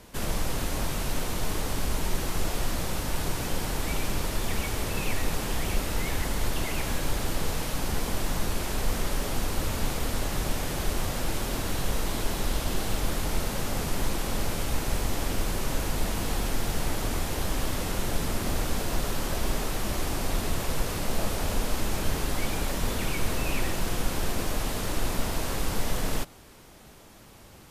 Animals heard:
Rose-breasted Grosbeak